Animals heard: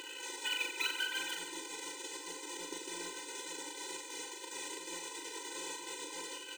Band-rumped Storm-Petrel